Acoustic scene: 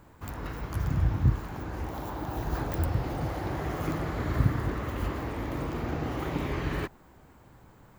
street